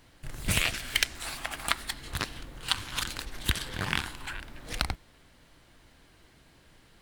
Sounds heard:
crumpling and crinkling